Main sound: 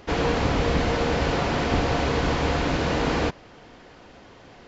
fan